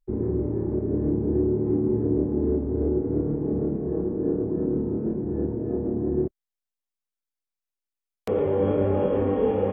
Terror Texture N°1 'Funfair'
A terrorific and/or abundant wall of sound pad texture.
Situation: for some reason, it reminds me to a funfair. To listen a distant funfair meters underground.
ambient, funfair, background-sound, phantom, texture, pads, horror, industrial, ak, textures, terror-ambient, sinister, atmosphere, atmospheres, thrill, scary, creepy, terrifying, ambience, terror, anxious, pad, spooky, weird